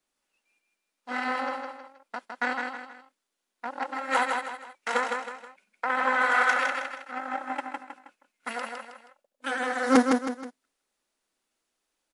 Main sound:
insect buzz